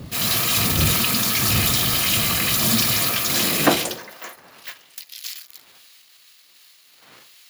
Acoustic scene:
kitchen